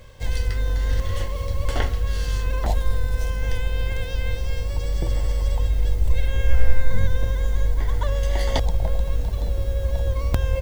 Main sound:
mosquito